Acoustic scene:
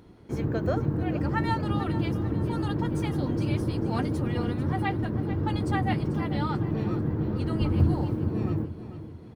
car